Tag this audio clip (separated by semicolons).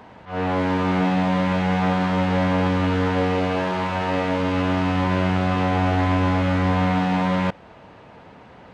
Strings; Multisample; Synth; Bowed